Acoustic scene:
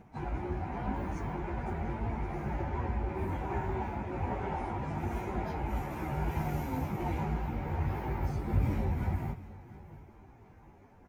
subway